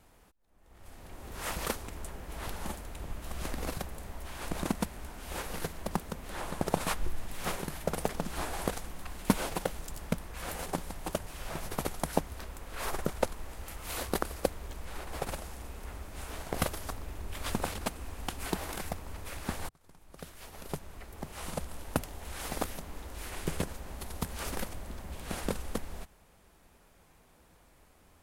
Walking in snow